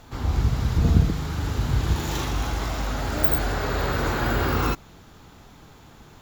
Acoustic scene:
street